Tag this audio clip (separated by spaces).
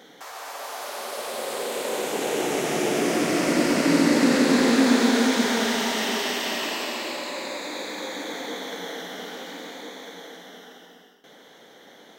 drama terrifying phantom ghost panic haunted slender anxiety